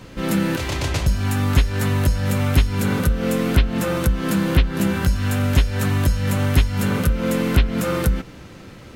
Guitar And Synth Loop
background, beat, rubbish, free, 130-bpm, drum-loop, loops, synth, beats, loop, guitar, groovy, music, quantized, garbage